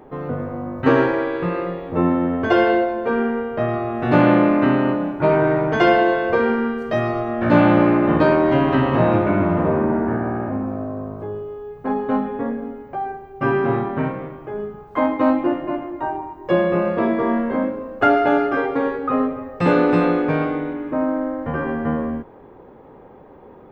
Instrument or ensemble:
solo piano